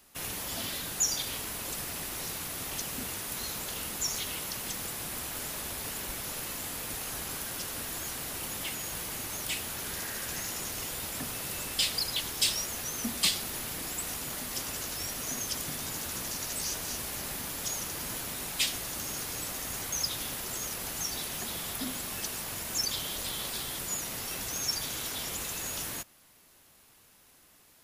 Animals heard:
Somali Tit